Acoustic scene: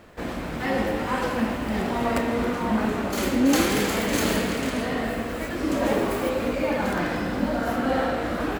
subway station